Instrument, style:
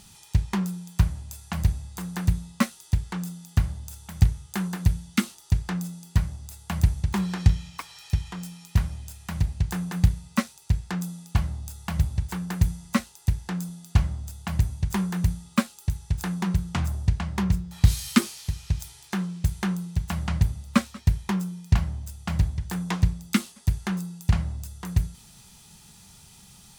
drum kit, jazz